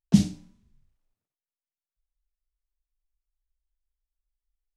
Fat Snare EASY 013
This is The Fat Snare of God expanded, improved, and played with rubber sticks. there are more softer hits, for a better feeling at fills.
realistic, snare, rubber, drum, god, sticks, fat, kit